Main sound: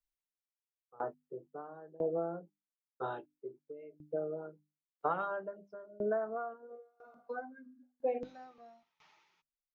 sigh